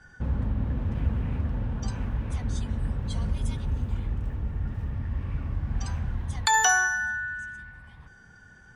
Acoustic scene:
car